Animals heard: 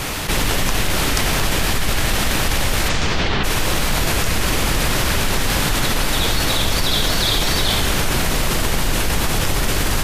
Ovenbird